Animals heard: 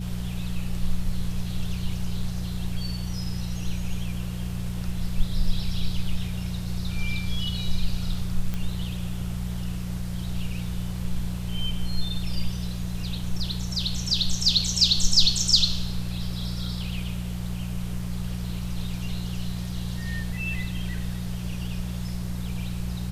Hermit Thrush, Mourning Warbler, Ovenbird, Red-eyed Vireo